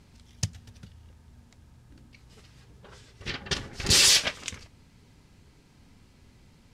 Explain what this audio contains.
paper crumble rip
Several variations of paper crumbling, ripping, and falling onto a carpet.
paper, tear, crumble, rip